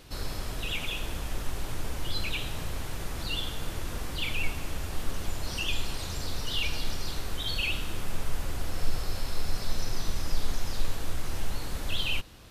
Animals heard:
Blackburnian Warbler, Eastern Wood pewee, Ovenbird, Pine Warbler, Red-eyed Vireo